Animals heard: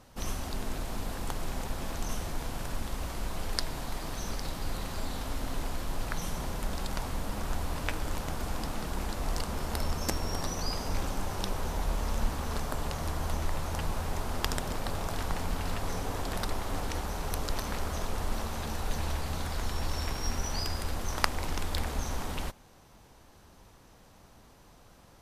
Black-throated Green Warbler, Ovenbird, Red Squirrel